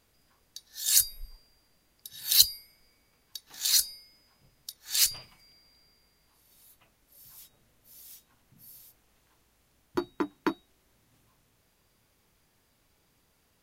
Battle Dagger Sharpen
Sound created by rubbing a fork on a butcher knife. Recorded with a black Sony digital IC voice recorder.